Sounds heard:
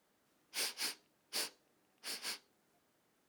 respiratory sounds